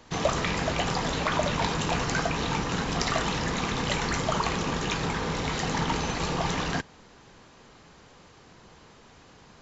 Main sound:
pump